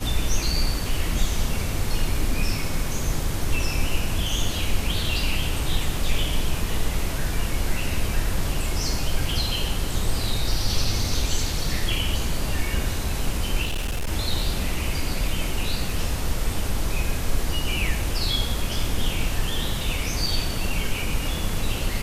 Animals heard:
Black-throated Blue Warbler, Red-eyed Vireo, Scarlet Tanager